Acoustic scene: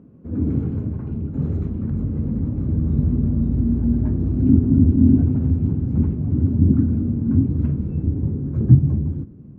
bus